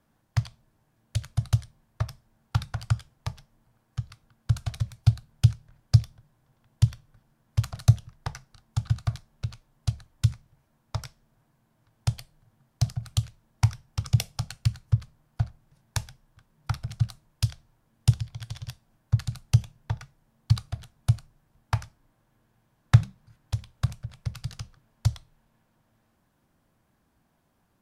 Calculator typing sounds recorded with a Rode Procaster Mic.
maths, accounting, office, calculator, finance, numbers